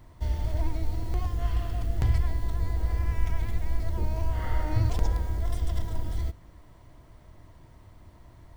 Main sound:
mosquito